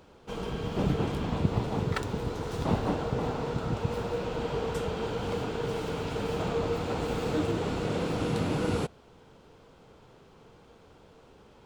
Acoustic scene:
subway